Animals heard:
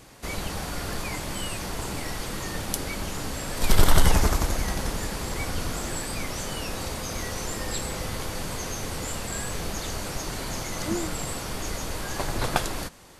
White-tipped Dove, Yellow-backed Oriole